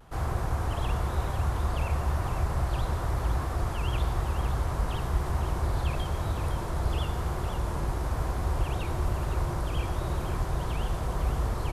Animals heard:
Red-eyed Vireo